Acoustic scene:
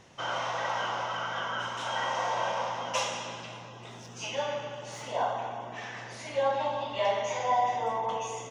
subway station